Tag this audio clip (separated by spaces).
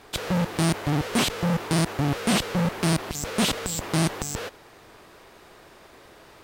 analogue electronic loop loopable Mute-Synth-2 Mute-Synth-II rhythm rhythmic seamless-loop synth-percussion